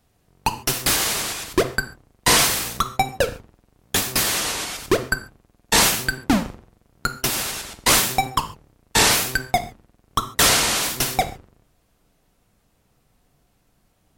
A pitch mangled chunk of drums. No loops, but good for single hits. Recorded from a circuit bent Casio PT-1 (called ET-1).